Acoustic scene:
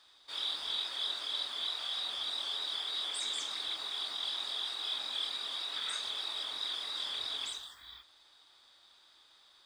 park